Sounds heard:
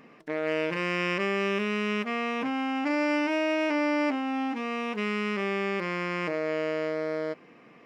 wind instrument and woodwind instrument, musical instrument, music